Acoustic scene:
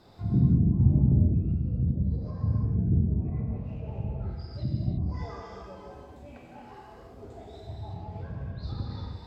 park